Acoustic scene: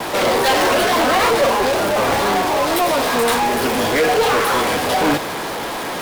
crowded indoor